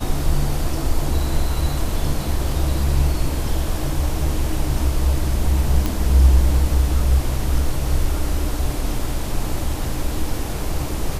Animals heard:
Winter Wren